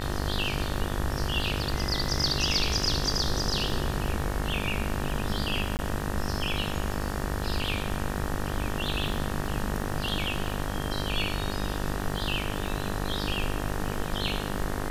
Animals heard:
Eastern Wood pewee, Hermit Thrush, Ovenbird, Red-eyed Vireo